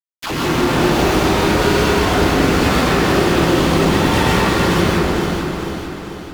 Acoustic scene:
crowded indoor